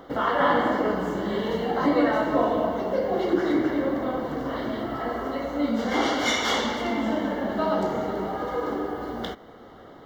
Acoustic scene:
crowded indoor